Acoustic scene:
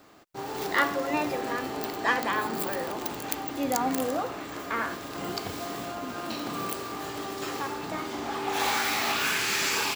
cafe